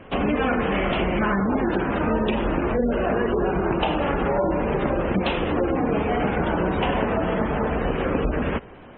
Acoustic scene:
subway station